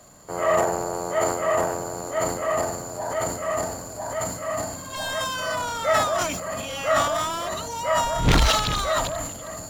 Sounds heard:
dog, domestic animals and pets, animal